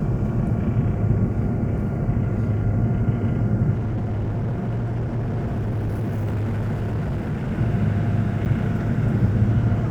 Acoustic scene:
subway